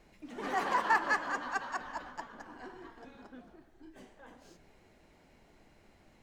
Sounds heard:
laughter, human voice